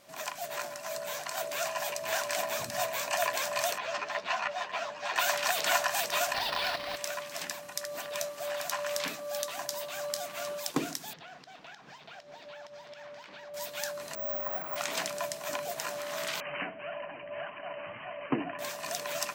Soundscape Regenboog Abdillah Aiman Besal Otman
Belgium students from De Regenboog school in Sint-Jans-Molenbeek, Brussels used MySounds from Swiss students at the GEMS World Academy in Etoy, to create this composition.